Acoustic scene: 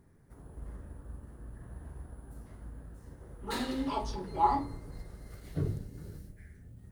elevator